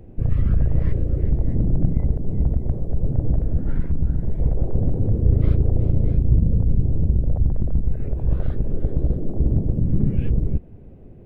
éeruption: i created this sound fx
with a lot of tracks: i mixed and have make varied the tune and the
pitch of snares drums bass drums, cymbals and a match witch cracks for
the boom, synth sequenced , sub bass for the vibration and the lave wich flows and the shouts of differents animals that i reversed for the frightened birds and passed in a spectral delay.
it was all mixed and processed in ableton live with a little finalisation with peak and a limiter.